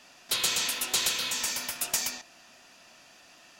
kbeat 120bpm loop 2
A drum percussion loop at 120bpm.